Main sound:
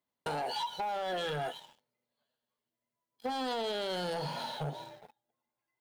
sigh